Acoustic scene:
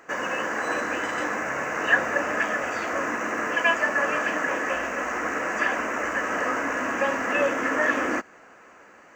subway